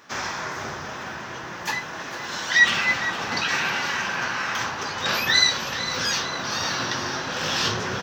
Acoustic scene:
bus